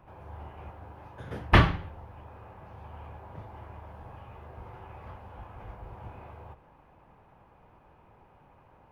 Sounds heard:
footsteps, microwave